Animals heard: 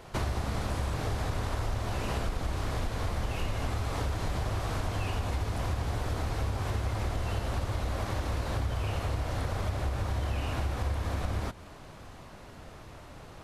Baltimore Oriole